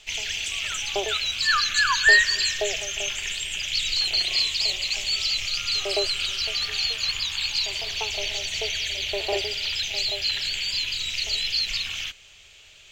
Stereo Mic Experiment #2
This is a little experiment. I had two stereo mics recording into two separate recorders. A rode NT4 into a Zoom 4 and an MS set up using a Sennheiser 416 paired with a MKH-30 staight into the Zoom H4n. The Rode NT4 was positioned by the lake, surrounded by wonderful frog sounds, the MS was 80 metres away from the lake. I rolled on both recorders and made a sync point with a loud clap near the Rode mic.
Using Reaper, i synced the two tracks, then did a very long cross fade (almost the duration of the trach ie 2 plus minutes) In this piece the pespective travels from the lakeside mic to the distant mic. The idea being that i would create the sound illusion of moving from the lake to 80 metres away from the lake.